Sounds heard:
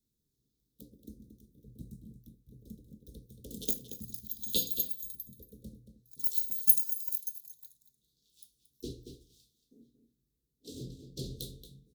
keyboard typing, keychain, window open close